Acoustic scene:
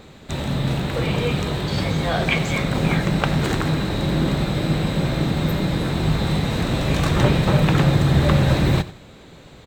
subway station